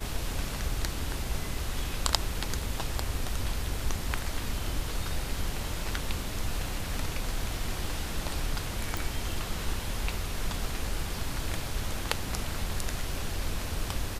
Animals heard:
Hermit Thrush